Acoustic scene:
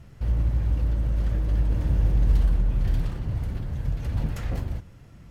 bus